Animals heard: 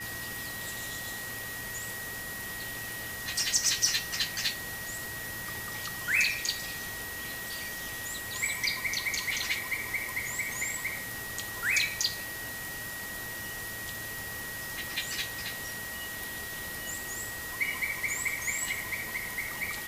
Brown Babbler, Red-cheeked Cordonbleu, Slate-colored Boubou, Tawny-flanked Prinia